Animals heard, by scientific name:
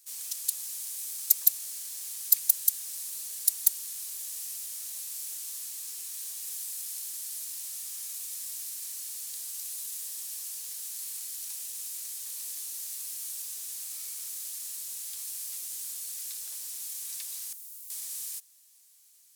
Barbitistes serricauda